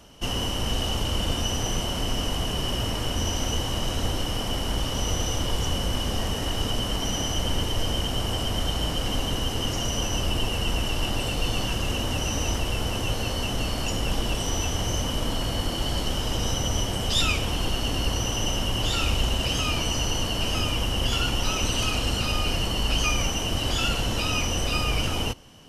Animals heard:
Brown Jay